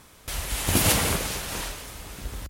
Swirling Velvet Cloak 2
Recording of me swirling a velvet cloak.
Low-mid frequency thumping and high-mid frequency fabric on fabric swooshing.
Recorded with a Zoom H4N Pro field recorder.
Corrective Eq performed.
cloak, clothes, clothing, fabric, rustling, swirl, swirling, swoosh, swooshing, velvet, velvet-cloak